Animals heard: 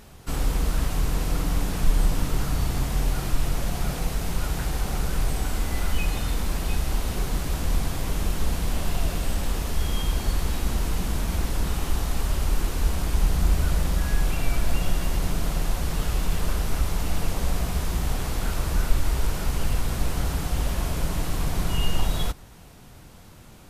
American Crow, Hermit Thrush